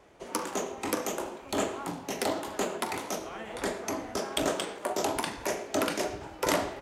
Masons are recorded here in the act of restoring the bright red sandstone stonework of Jodha Bai's palace in the ancient abandoned city of Fatehpur Sikri (1570), Uttar Pradesh, India
A UNESCO World Heritage site, the city was abandoned around 1585 due to a general lack of available water in the area.
mini-disc, A/D, sound forge process